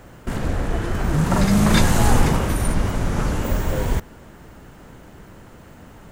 Car Driving Off
noises, drive, nyc, city, car, driving